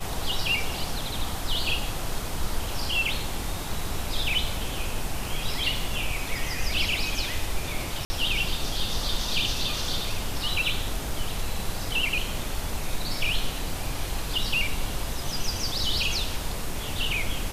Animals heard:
American Crow, Chestnut-sided Warbler, Eastern Wood pewee, Mourning Warbler, Ovenbird, Red-eyed Vireo, Rose-breasted Grosbeak, Scarlet Tanager